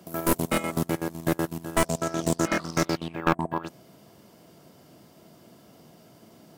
an arp loop created without utilizing Reason's Matrix module. all notes were step-written directly to the sequencer. 3 Malstrom synths were used to create this sound.
electronica, loop, synth